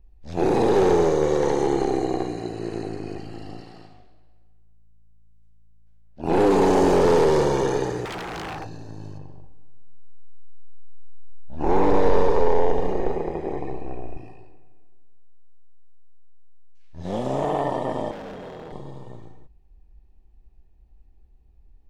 My angry voice screams/shouts slowed down to 50% and added a bit of reverb.
Recorded with Zoom H2. Edited with Audacity.